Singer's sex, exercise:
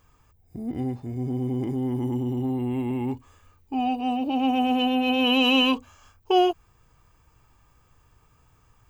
male, long tones